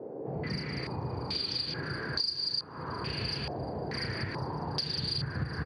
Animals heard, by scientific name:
Gryllus campestris